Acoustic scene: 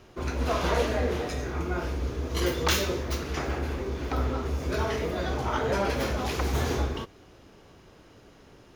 restaurant